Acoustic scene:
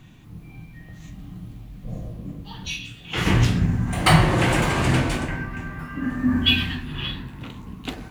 elevator